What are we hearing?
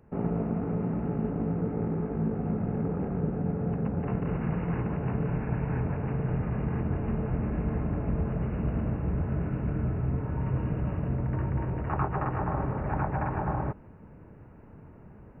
slow dark granulated drone sound with lots of delay and reverb, more low tones
dark, drone, menacing, spooky